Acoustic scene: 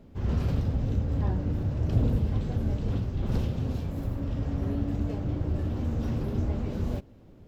bus